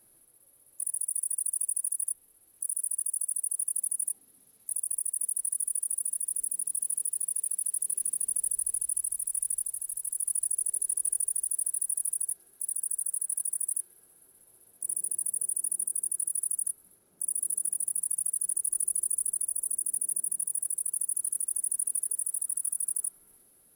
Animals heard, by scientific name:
Tettigonia viridissima